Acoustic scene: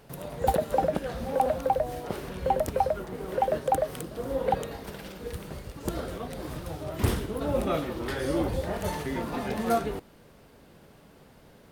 crowded indoor